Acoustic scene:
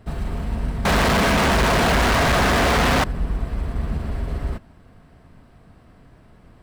car